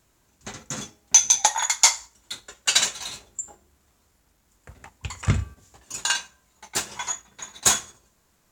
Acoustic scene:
kitchen